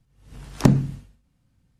Closing a 64 years old book, hard covered and filled with a very thin kind of paper.
household, percussive, noise, paper, lofi, book, loop